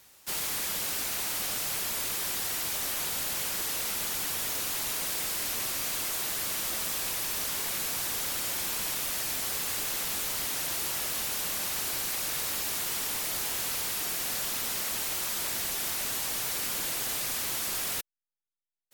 white noise ruido blanco
Just a white noise loop. It is always useful.
blanco, hq, noise, rido, test, white